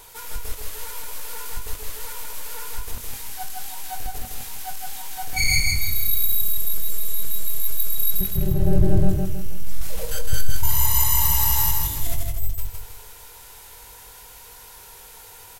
dare-26 psd file1
Large set of PSD files copied to one folder and glued together using command "copy /b *.psd output.raw".
Strongly dehissed, normalized.
dare-26, raw, noise, pcm, glitch, harsh, psd